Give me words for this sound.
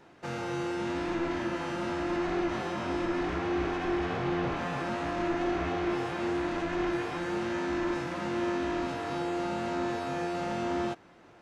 A strong, aggressive electronic growl/scream.
Created with Reaktor 6.